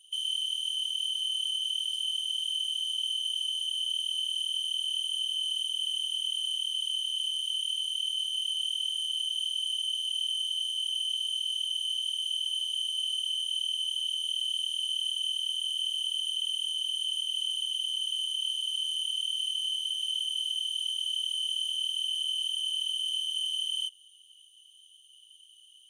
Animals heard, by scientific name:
Oecanthus dulcisonans